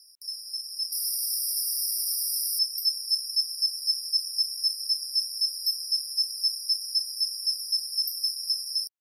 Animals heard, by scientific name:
Anaxipha tinnulenta